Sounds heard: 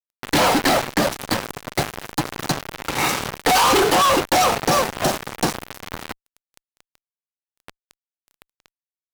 cough, respiratory sounds